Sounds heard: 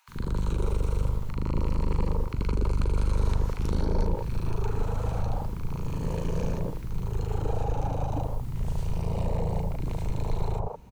purr, cat, domestic animals and pets, animal